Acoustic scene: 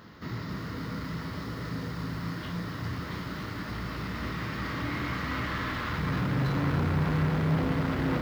street